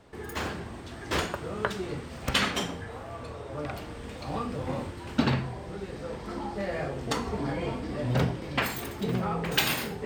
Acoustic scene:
restaurant